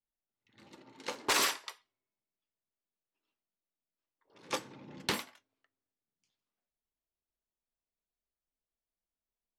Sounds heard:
drawer open or close, domestic sounds and home sounds